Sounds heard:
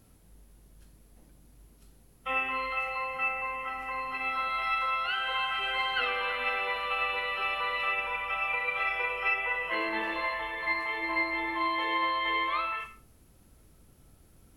phone ringing